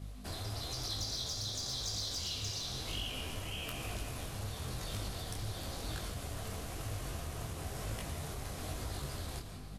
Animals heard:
Great Crested Flycatcher, Ovenbird